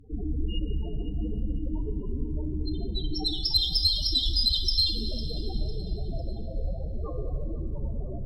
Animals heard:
Hermit Thrush, Ovenbird